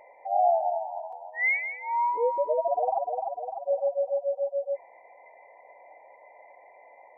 Space sound like from 1980s American cartoons. Use Audacity: chirps, tones with tremelo and sliding time scale/pitch shift
galaxy, space, cartoon